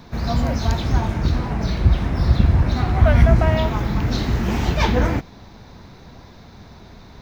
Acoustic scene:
park